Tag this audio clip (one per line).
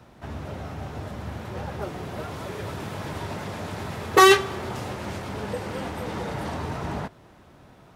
honks
throaty
horn
truck